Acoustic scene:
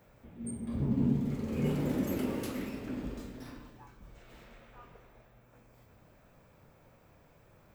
elevator